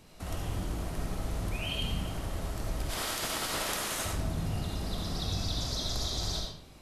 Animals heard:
Ovenbird